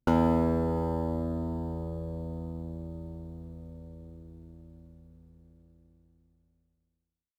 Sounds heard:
acoustic guitar, guitar, plucked string instrument, musical instrument, music